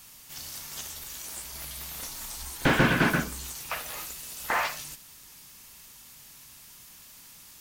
Home cooking.
Recorded: Iphone RODE with VideoMic microphone.
fry, cook, roast, kitchen, Cooking, oil, mixing, meat, food